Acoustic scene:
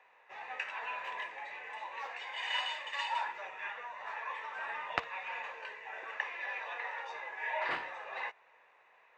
restaurant